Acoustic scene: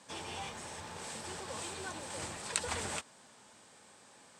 car